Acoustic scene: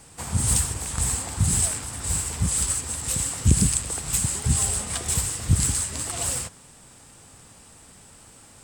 residential area